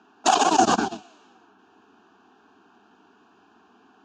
Laser Element Only 2
Laser ripple effect, good for layering with other laser sounds.